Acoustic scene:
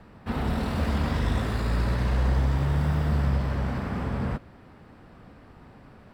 residential area